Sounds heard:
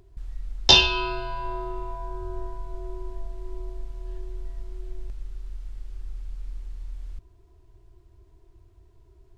dishes and pots and pans, domestic sounds and home sounds